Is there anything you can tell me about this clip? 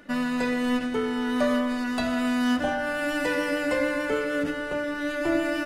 Emotional Original Soundtrack - NO HOPE
An original composition I made in Fl Studio a while back. It's not perfect but I like it. Hope you like it :)
adventure, beautiful, movie, soundtrack, piano, original, epic, emotional, fantasy, strings, violin, dramatic, film, drama, cello